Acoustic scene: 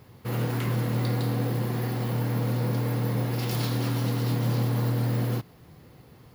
restroom